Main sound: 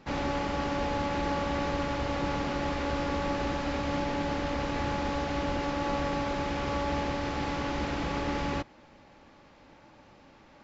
fan